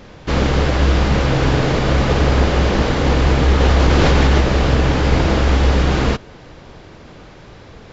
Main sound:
fan